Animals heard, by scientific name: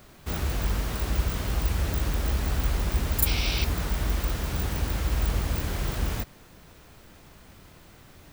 Pholidoptera fallax